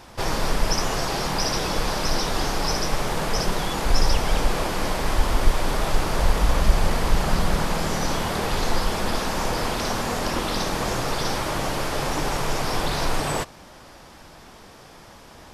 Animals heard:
Cabanis's Wren